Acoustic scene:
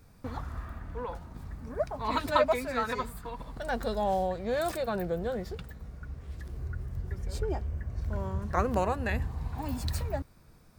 car